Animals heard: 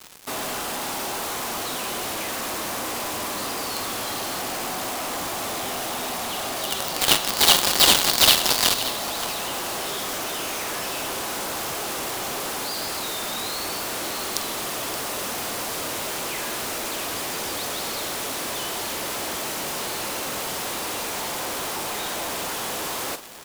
Blue-headed Vireo, Brown Creeper, Chestnut-sided Warbler, Eastern Wood pewee, Ovenbird, Scarlet Tanager, Veery